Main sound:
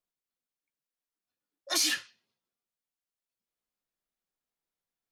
sneeze